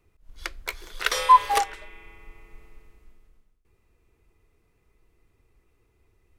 Cuckoo Clock, Single, A
Raw audio of an antique cuckoo clock chirping at the half-hour. The recorder was held about 15cm away from the clock.
An example of how you might credit is by putting this in the description/credits:
The sound was recorded using a "H1 Zoom recorder" on 22nd July 2017.
clock, cuckoo, strike, time